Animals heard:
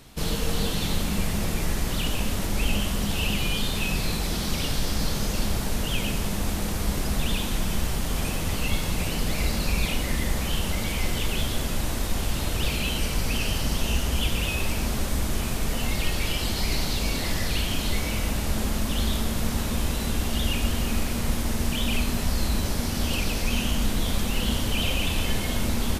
Black-throated Blue Warbler, Chestnut-sided Warbler, Ovenbird, Red-eyed Vireo, Rose-breasted Grosbeak, Scarlet Tanager, Veery, Wood Thrush